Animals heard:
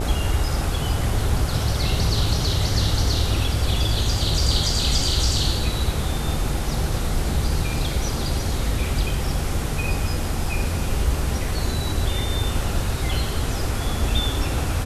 Black-capped Chickadee, Gray Catbird, Ovenbird